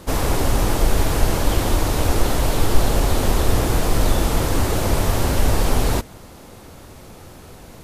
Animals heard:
Blue-headed Vireo, Ovenbird